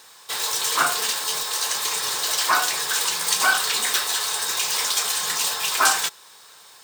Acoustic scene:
restroom